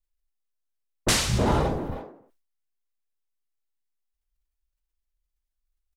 Combination of foley and synth sounds.